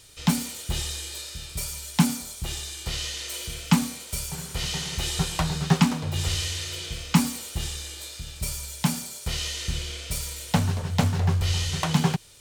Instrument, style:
drum kit, hiphop